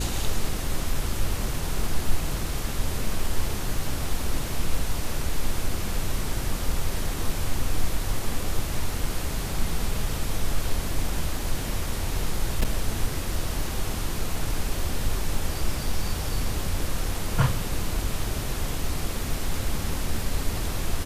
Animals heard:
Yellow-rumped Warbler